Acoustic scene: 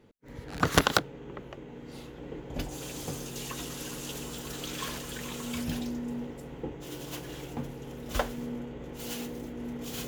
kitchen